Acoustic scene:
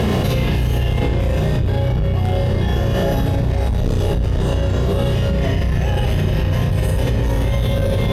car